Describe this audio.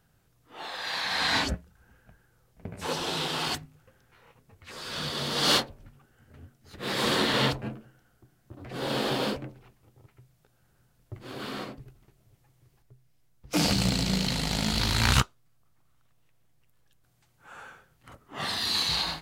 Inflating a medium sized balloon. The air is let out of it a couple of times, so you get a good raspberry sound too.